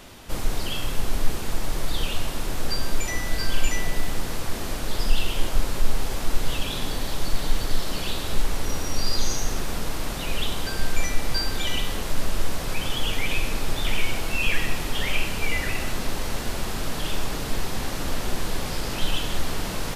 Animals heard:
Black-throated Green Warbler, Ovenbird, Red-eyed Vireo, Rose-breasted Grosbeak